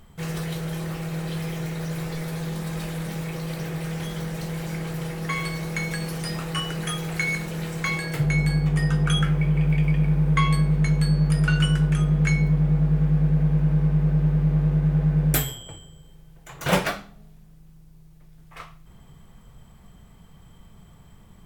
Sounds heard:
door open close, microwave, phone ringing, running water